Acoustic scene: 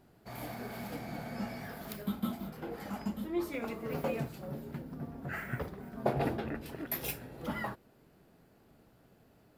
cafe